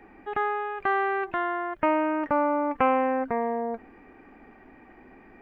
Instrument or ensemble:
electric guitar